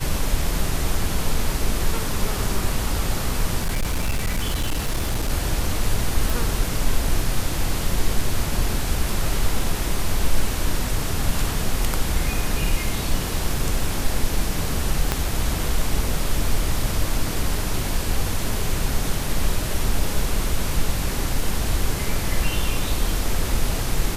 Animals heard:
Swainson's Thrush